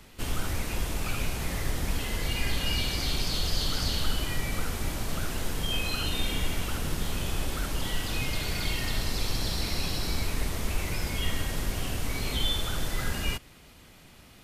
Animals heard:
American Crow, Blackburnian Warbler, Ovenbird, Pine Warbler, Rose-breasted Grosbeak, Scarlet Tanager, Wood Thrush